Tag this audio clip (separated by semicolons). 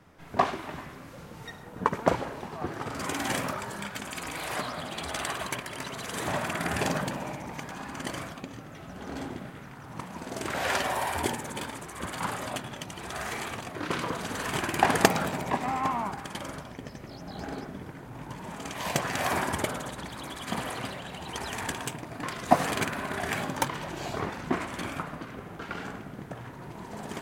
skateboards; birds; field-recording; scooter; ambience; evening; park; ambiance; city